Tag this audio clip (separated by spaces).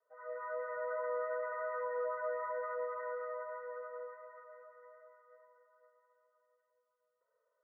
synth Music-Based-on-Final-Fantasy Sample